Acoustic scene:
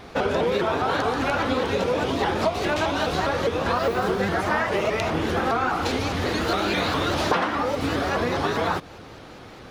crowded indoor